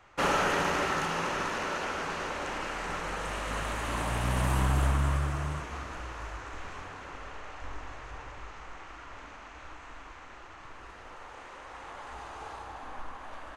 Stadt Bus Flugzeug German City
City Bus Airplane
Airplane, Bus, City, Flugzeug, German, Stadt